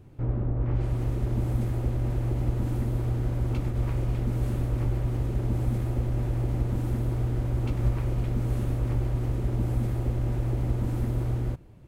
My laundry room.
factory, industrial, laundry, loop, noise